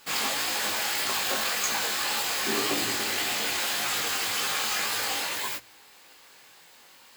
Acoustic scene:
kitchen